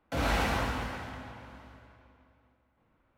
fm missile sound